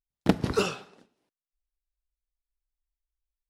Corpo humano caindo em ambiente controlado, captado com microfone interno de gravador Zoom H1; pertencente à categoria de Sons Humanos, de acordo com a metodologia de Murray Schafer, dentro do tema de sons de combate ou luta.
Gravado para a disciplina de Captação e Edição de Áudio do curso Rádio, TV e Internet, Universidade Anhembi Morumbi. São Paulo-SP. Brasil.